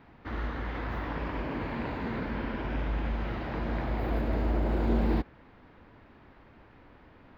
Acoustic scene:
street